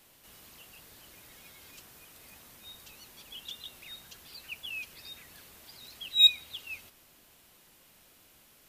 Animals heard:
Pygmy Batis